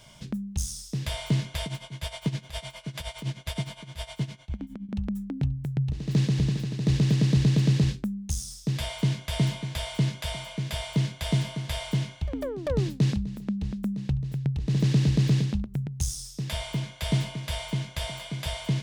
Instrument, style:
drum kit, afrocuban